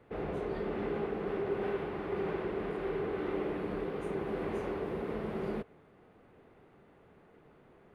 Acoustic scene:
subway